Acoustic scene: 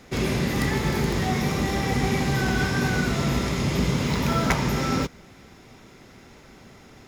cafe